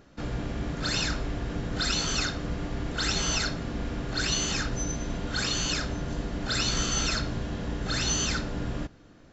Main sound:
slide rail